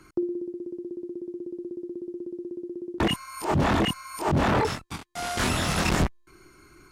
marimba trill grunt glitchese
Casio CA110 circuit bent and fed into mic input on Mac. Trimmed with Audacity. No effects.
Circuit, Casio, Table, Hooter, Bent